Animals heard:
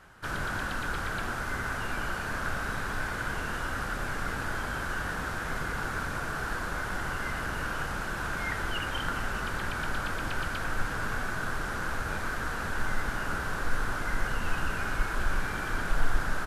Apapane, Iiwi